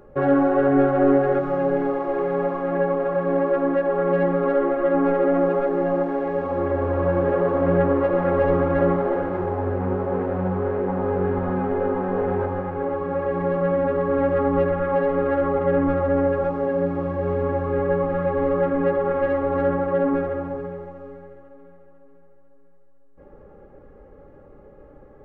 This is my improvisation, with midi-keyboard, you can use it with out my permission and you don`t have mention my name.
Synthetic, Artificial, Ambiance, Improvisation